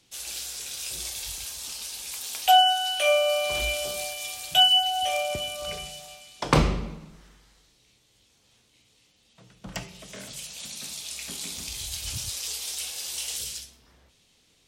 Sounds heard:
bell ringing, door open close, running water